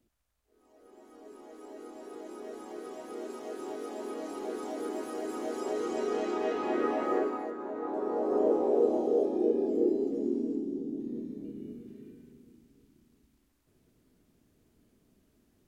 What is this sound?
synth loop with lo pass filter and delay